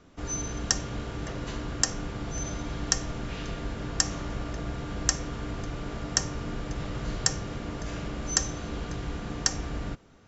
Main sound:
valve